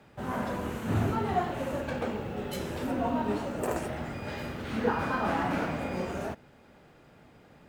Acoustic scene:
restaurant